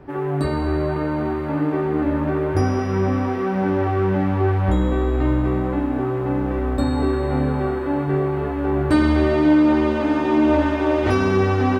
Death of an Octopus - slowed 20 percent
Piano and synthetics, designed by me to be used in your project. This version of the fragment is slowed down 20 percent. This ambient fragment has been one of my favorites and looking forward in sharing it with you guys to see what you can use it for!
*Nicholas The Octopus Camarena*
Nicholas "The Octopus" Camarena
background, fragment, ambient, synthetic, short